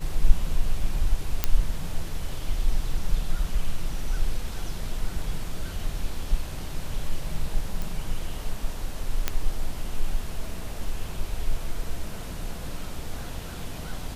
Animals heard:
American Crow, Chestnut-sided Warbler, Ovenbird